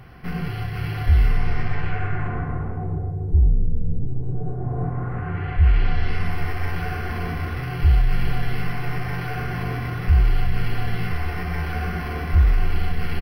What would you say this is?
Space Port 3
Cool sound created on an old Korg NX5R sound module.
Scifi, Spooky